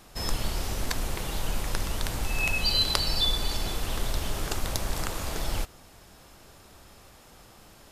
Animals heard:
Black-throated Green Warbler, Hermit Thrush